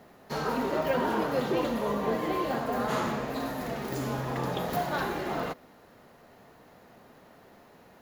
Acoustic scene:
crowded indoor